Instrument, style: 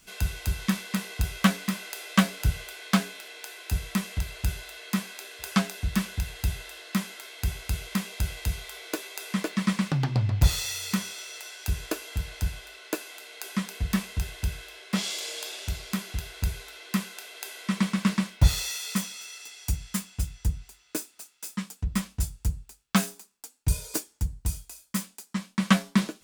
drum kit, rock